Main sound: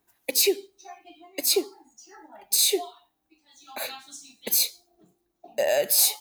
sneeze